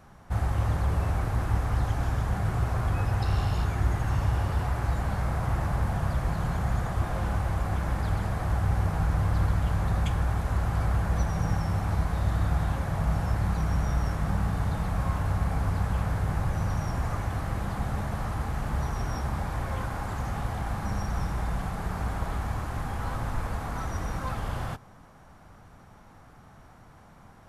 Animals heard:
American Goldfinch, Downy Woodpecker, Red-winged Blackbird